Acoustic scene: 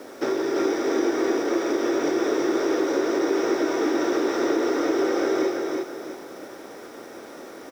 subway